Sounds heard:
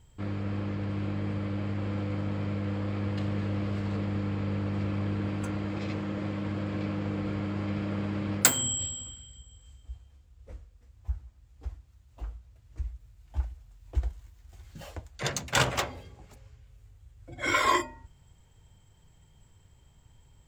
cutlery dishes, footsteps, microwave